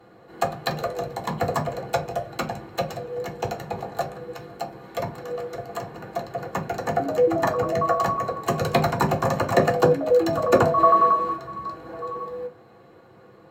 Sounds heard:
keyboard typing, phone ringing